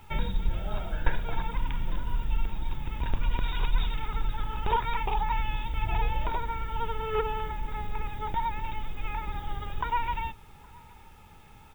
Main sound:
mosquito